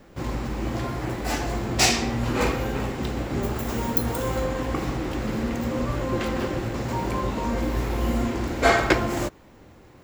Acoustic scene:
restaurant